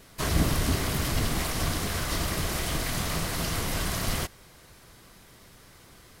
Seattle Thunder Storm 9-7-2019 #2
Thunder storm in Seattle 9-7-2019
rain, storm, thunder